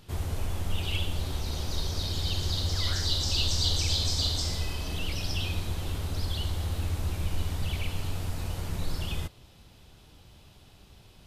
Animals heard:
Ovenbird, Red-eyed Vireo, Wood Thrush